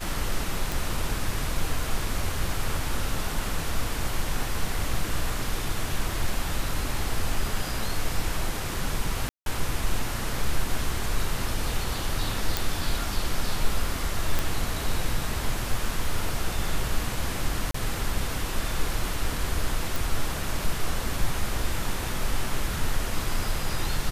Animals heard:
Black-throated Green Warbler, Blue Jay, Eastern Wood pewee, Ovenbird